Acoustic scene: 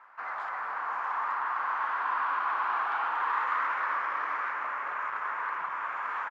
street